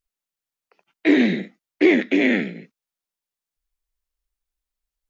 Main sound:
throat clearing